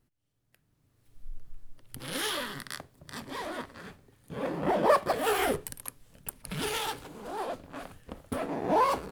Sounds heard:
zipper (clothing), domestic sounds and home sounds